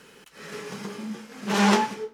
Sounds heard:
squeak